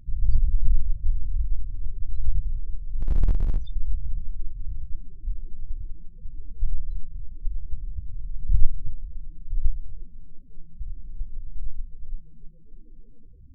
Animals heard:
Hawaii Amakihi, House Finch